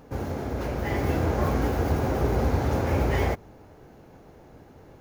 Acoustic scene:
subway